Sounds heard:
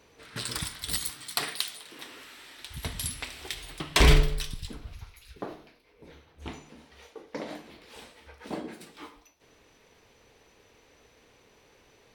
door open close, footsteps, keychain